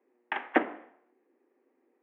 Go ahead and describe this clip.
wood door closes